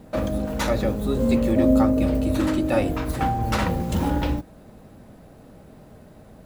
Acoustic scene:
restaurant